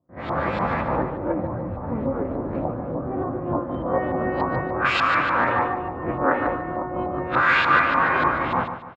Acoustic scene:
bus